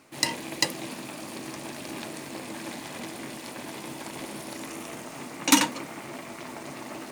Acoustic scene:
kitchen